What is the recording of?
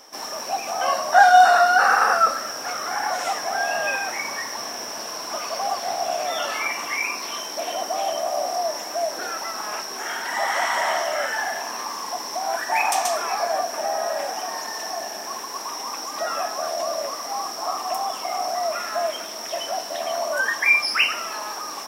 Lokelani Ambience
This is a recording taken out my bedroom window early in the morning. You will hear doves, mynah birds, shama thrushes (the beautiful warbly one) and of course our "beloved" wild chickens.
hawaii, field-recording, birds, rooster